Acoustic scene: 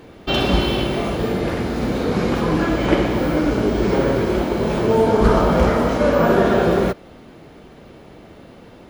cafe